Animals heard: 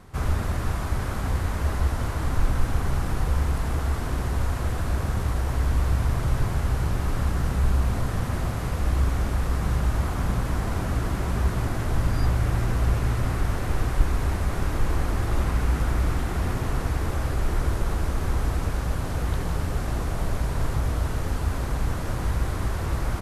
unidentified bird